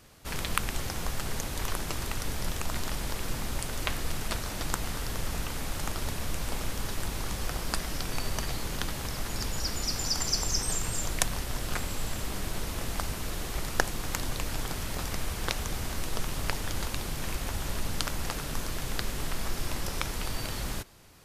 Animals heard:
Black-throated Green Warbler, Blackburnian Warbler, Golden-crowned Kinglet